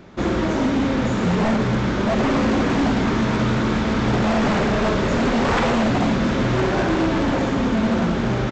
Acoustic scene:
cafe